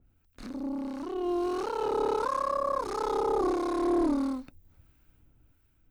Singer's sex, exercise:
female, arpeggios